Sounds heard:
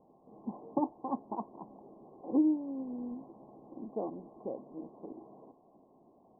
laughter, human voice